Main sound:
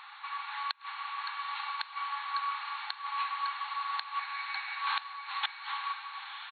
valve